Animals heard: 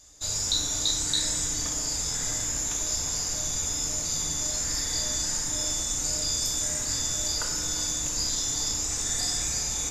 Ferruginous Pygmy-Owl, Tawny-bellied Screech-Owl, unidentified bird